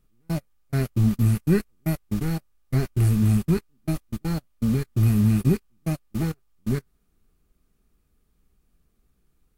Beatboxing recorded with a cheap webmic in Ableton Live and edited with Audacity.
The webmic was so noisy and was picking up he sounds from the laptop fan that I decided to use a noise gate.
This is a throat bass loop. The gate adds a bit of a strrange envelope to the sounds, and some noise still comes through. Also, I am not sure this loop has the tightest tempo.
Defenitely not the best sample in the pack, but still decided to upload it, in case it is of use for someone.